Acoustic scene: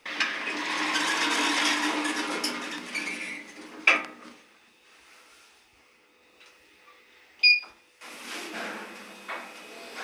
elevator